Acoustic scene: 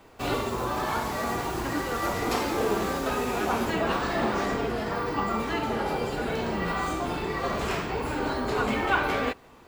crowded indoor